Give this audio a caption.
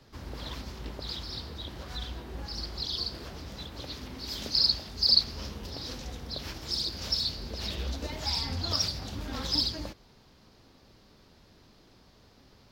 Sound Walk to UVic
This sound recording was done during a class exercise. It was recorded in University of Vic.
ambient, bird, birds, campus, car, field-recording, soundscape, university, uvic